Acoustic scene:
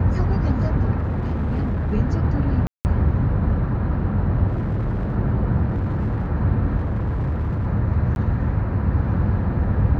car